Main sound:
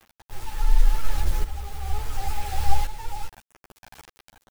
mosquito